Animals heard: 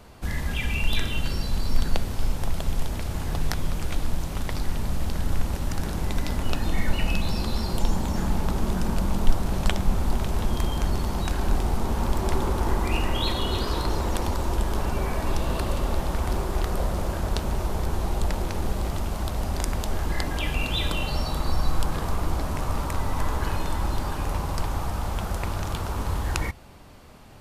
Hermit Thrush, Red-winged Blackbird, Swainson's Thrush